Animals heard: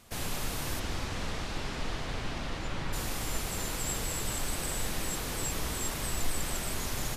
Golden-crowned Kinglet